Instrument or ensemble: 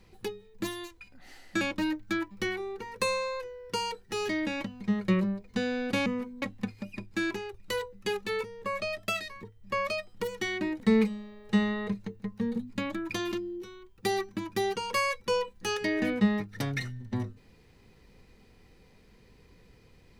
acoustic guitar